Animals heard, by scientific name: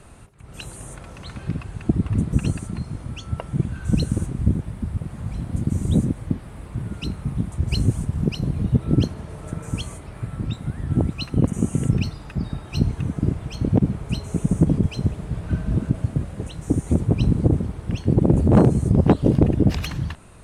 Yoyetta cumberlandi